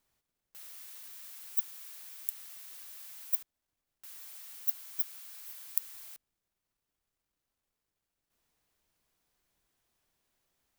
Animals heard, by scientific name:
Yersinella raymondii